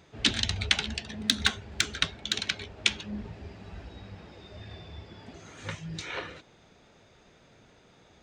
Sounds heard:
keyboard typing, wardrobe drawer open close